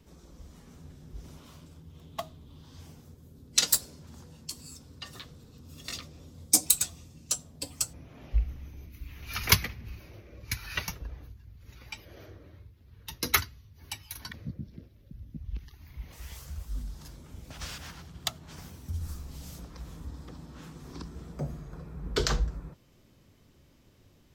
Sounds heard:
light switch, wardrobe drawer open close